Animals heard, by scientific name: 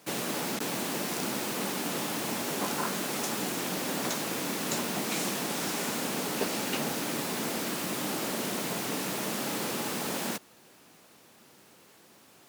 Chorthippus mollis